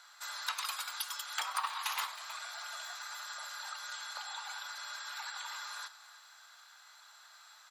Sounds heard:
running water